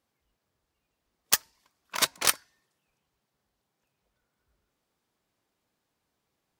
Winchester 1873, cock and dry fire
Cocking and dry-firing a 1873 Winchester rifle